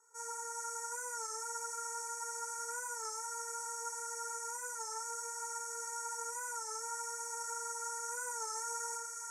Transistor Organ Violin - A#4
Sample of an old combo organ set to its "Violin" setting.
Recorded with a DI-Box and a RME Babyface using Cubase.
Have fun!
strings, combo-organ, raw, analogue, 70s, sample, electronic-organ, vibrato, vintage, electric-organ, transistor-organ, string-emulation, analog